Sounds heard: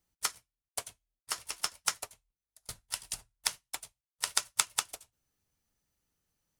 typewriter, typing, domestic sounds and home sounds